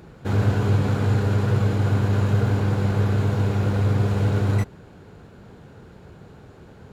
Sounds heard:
microwave